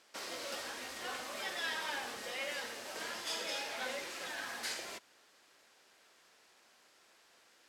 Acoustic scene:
restaurant